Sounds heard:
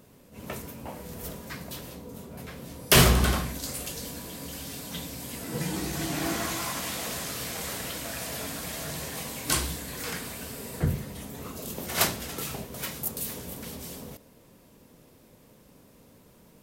door open close, footsteps, running water, toilet flushing